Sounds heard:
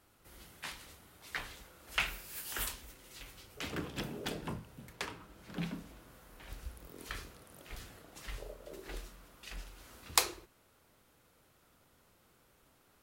footsteps, light switch, window open close